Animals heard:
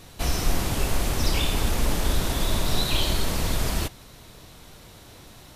Black-throated Blue Warbler, Black-throated Green Warbler, Red-eyed Vireo